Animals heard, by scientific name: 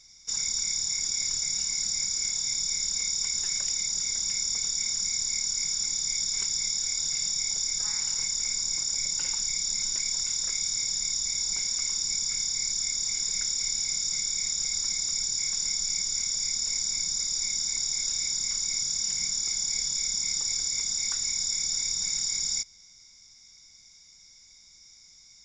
Boana albopunctata